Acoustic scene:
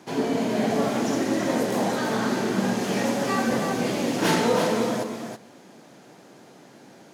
crowded indoor